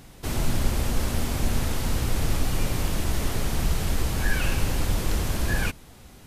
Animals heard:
Blue Jay